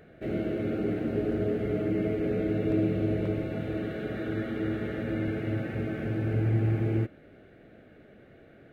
Slow Doom Vortex
HOW I DID IT:
JACK Rack 1 FX plugins: guitarix_distortion -> DJ EQ (mono) -> Chorus 2 (based on CSound orchestra by Sean Costello) -> MVerb -> Echo Delay Line (Maximum Delay 60s) -> Simple Amplifier.
JACK Rack 2 plugins: zita-reverb -> Stereo reverb -> Stereo width -> ZynEQ 10 Parametric Bands.
The microphone was 2 feet away from my face as I recorded my wife talking on the phone, while I would from time to time hum with my lips closely together. (If you undertake to make your own drone recording, then be sure to have the pop filter in place, just in case.)
It's a bit light on the bass-end because I thought that users could always add more bass to their taste to suit their purposes, if they wanted; IMHO, it's easier (and sounds better) to add bass to a sound lacking low-end than it is to try to reduce too much bass.
Enjoy!